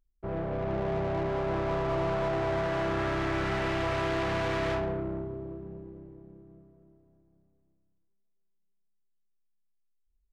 Bright riser
short riser made with vst & plugin, check the pack for other mood
fx, bright, texture, riser, soundeffect, rise, synth